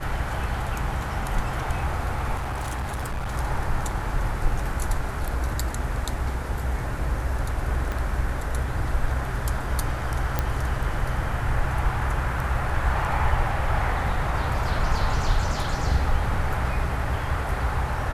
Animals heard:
Gray Catbird, Ovenbird